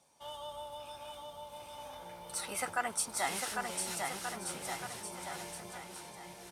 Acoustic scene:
car